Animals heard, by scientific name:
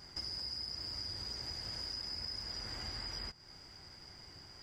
Truljalia hibinonis